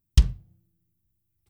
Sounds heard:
bass drum, drum, percussion, musical instrument, music